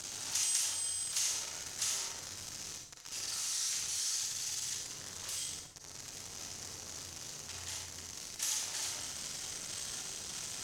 Typewriter Typing
Typing on a Smith Corona Typewriter.
Typewriter, Typing, Typewriter-typing